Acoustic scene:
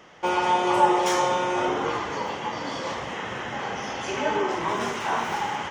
subway station